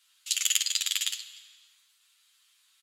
DRUMS CASTANETS SHAKE 1
castanets, drum, percussion